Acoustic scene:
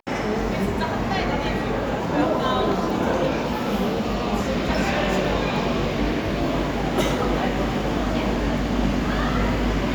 crowded indoor